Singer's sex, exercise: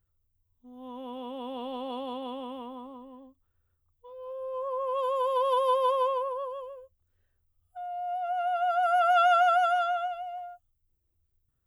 female, long tones